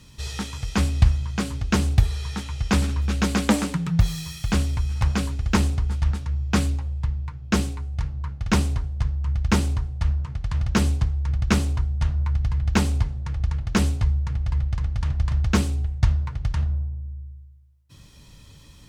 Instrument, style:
drum kit, rock